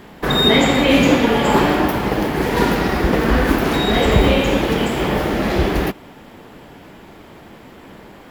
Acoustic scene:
subway station